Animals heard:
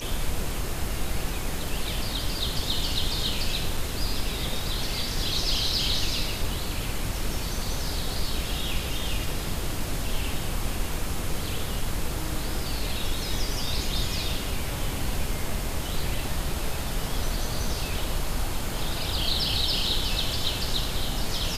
Chestnut-sided Warbler, Eastern Wood pewee, Mourning Warbler, Ovenbird, Red-eyed Vireo, Veery